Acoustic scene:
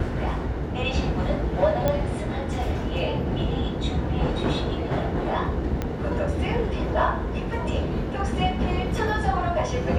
subway